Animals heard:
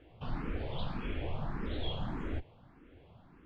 Black-and-white Warbler, Black-throated Blue Warbler, Red-eyed Vireo